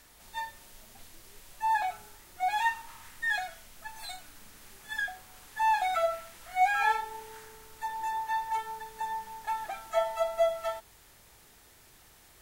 Raw recording of violin doodling recorded with the built in crappy microphones on an HP laptop.